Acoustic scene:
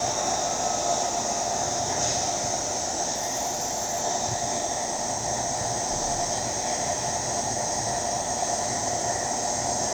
subway